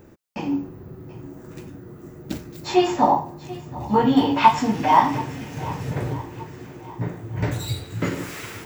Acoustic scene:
elevator